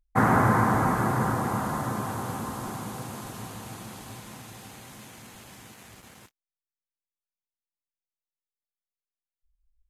sound of suspense/thriller hit for various uses